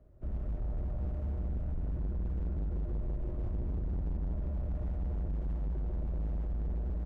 ambient hell
An edited version of putrid_heartbeat that sounds like the ambient music of somewhere horrifying. This could be used in a horror game or as an ambient music for a terrifying place in an adventure game.